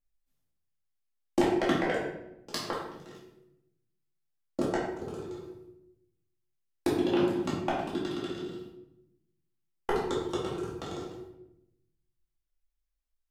Plastic - Bottle - Drop - Falling - Bounce - Empty - Concrete - Hollow
Recorded this in my backyard at midnight, my neighbors probably hate me now.
Recorded on a Tascam DR-70D with a Rode NTG-3.
File is stereo but contains two of the same mono track for ease of use.
Slight compression, EQ, cleaning and limitting added for extra cripness.
Plastic, Bounce, Empty, Falling, Bottle, Concrete, Hollow, Drop